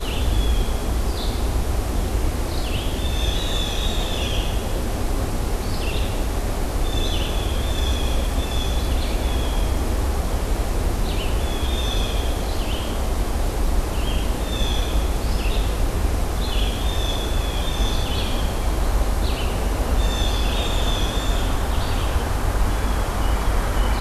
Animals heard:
Blue Jay, Red-eyed Vireo